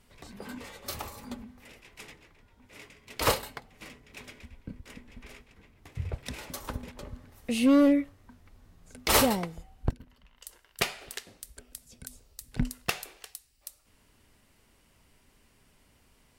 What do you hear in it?
TCR sonicpostcard-yanis,jules
France, Pac, Sonicpostcards